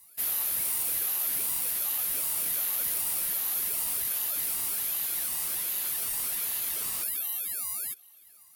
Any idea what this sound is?
VCS3 Sound 11
Sounds made with the legendary VCS3 synthesizer in the Lindblad Studio at Gothenborg Academy of Music and Drama, 2011.12.09
A sound with a screaming, alarm-like character.